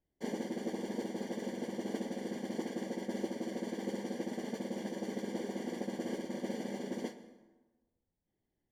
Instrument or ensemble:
snare drum